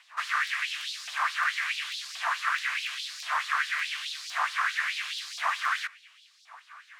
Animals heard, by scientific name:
Cyrtaspis scutata